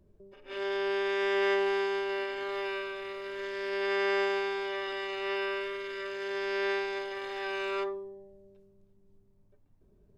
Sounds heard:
bowed string instrument, musical instrument, music